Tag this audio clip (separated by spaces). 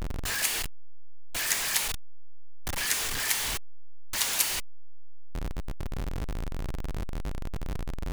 load cock action mossberg-12-gauge gun mossberg 12-gauge weapon rifle reload shotgun pump-action mossberg-12-bore